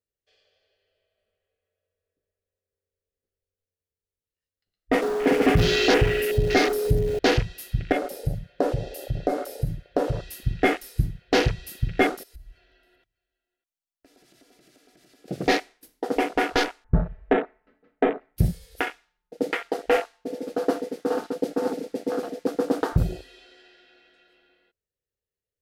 HipHop kit - upbeats 10 - small+big snare - trash ride
Some upbeat drum beats and fills played my hip hop drum kit:
18" Tamburo kick
12x7" Mapex snare
14x6" Gretsch snare (fat)
14" old Zildjian New Beat hi hats w tambourine on top
18"+20" rides on top of each other for trashy effect
21" Zildjian K Custom Special Dry Ride
14" Sabian Encore Crash
18" Zildjian A Custom EFX Crash
hip, hop, kick, kit, beats, hihat, crash, snare, upbeat, drums